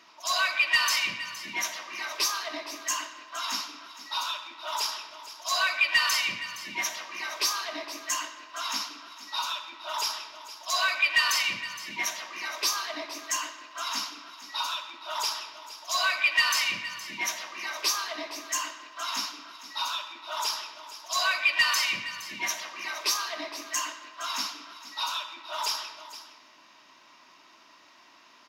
picked one chant, filtered and looped up to 3min.